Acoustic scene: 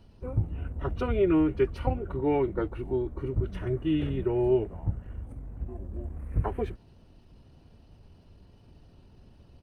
car